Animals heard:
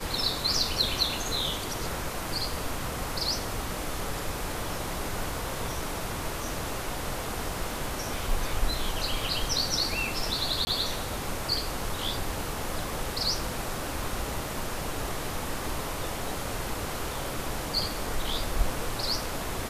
Dusky Flycatcher, Lincoln's Sparrow